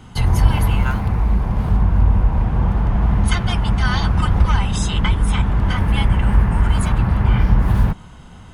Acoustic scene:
car